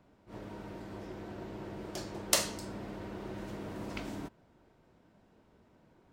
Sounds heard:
footsteps, light switch